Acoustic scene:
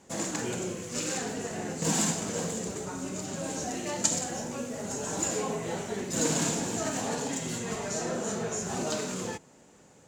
cafe